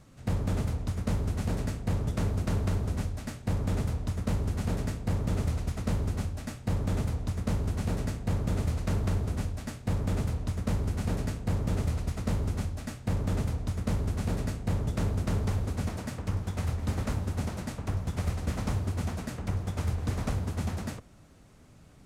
In an totalitarian state you're on the run. People snitch on your position both through security cameras and eye sight. You cannot hide anywhere. You cannot trust anyone. Everyone is your enemy although they have no guns.
This drumloop consists of 4 parts, each part adds a new drumloop to the overall sound. Last half of the part has a military bassdrum added for extra flavour.